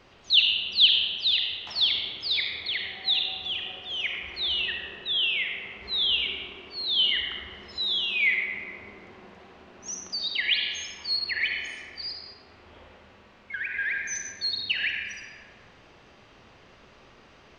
08 may 2013: about 19.00, Gorna Wilda street in Poznan (Polnad). In a flat. The young man pretends a bird.
marantz pmd661 + shure vp 88, no processing
bird, boy, fieldrecording, human, poland, poznan, voice